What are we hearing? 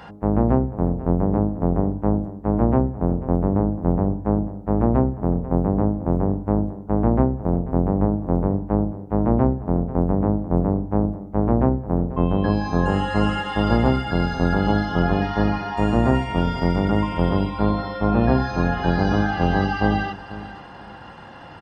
Tentacle Wedding
This one is from alien wedding i was on yesterday, lots on tentacles and hot toddy
alien, astro, cosmos, dream, edm, effect, fun, future, groovy, idm, laser, movie, music, science, sci-fi, soundtrack, space, spaceship, tension, wedding, weird